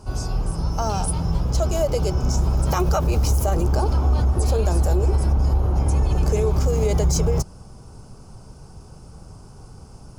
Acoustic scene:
car